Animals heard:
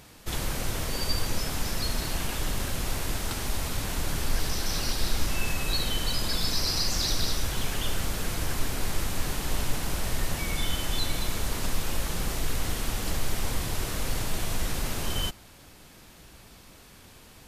Chestnut-sided Warbler, Hermit Thrush, Red-eyed Vireo